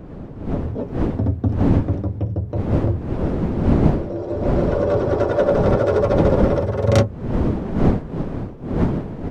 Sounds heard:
tap